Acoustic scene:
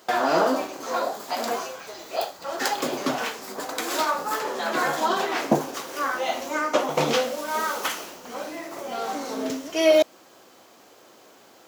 crowded indoor